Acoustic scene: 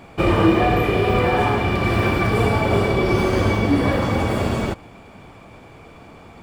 subway station